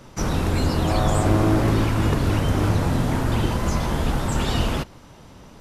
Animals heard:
Rufous-capped Warbler